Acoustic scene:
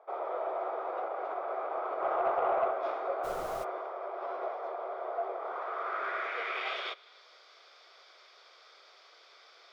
bus